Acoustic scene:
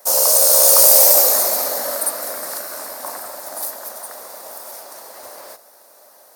residential area